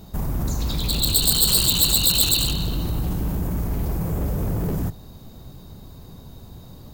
Pretty nondescript recording of a Black Redstart.
spring, blackstart, field-recording, bird